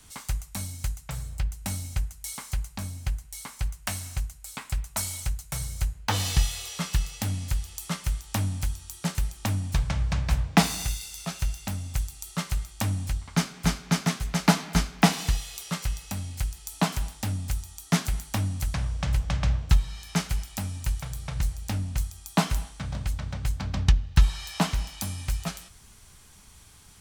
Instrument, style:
drum kit, afrocuban